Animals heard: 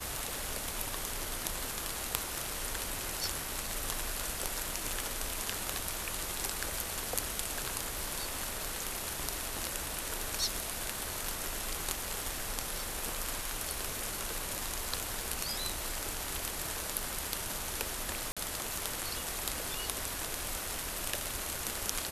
Hawaii Amakihi